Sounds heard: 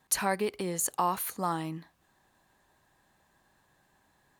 female speech and woman speaking, speech, human voice